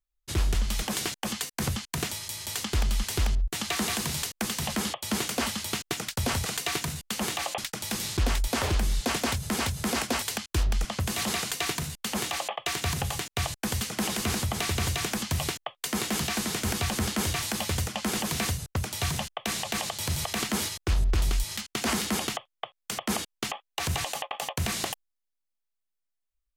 Devine Kids Lucille break
Lucille is chillin
in the lounge. She has been untainted and is still a virgin to mega
processing, you can slice and mash these beats as you want too. She is
also a child of the mathematical Equation 3.14 (Pi)
breakbeat, battery, idm, glitch, amen, breakcore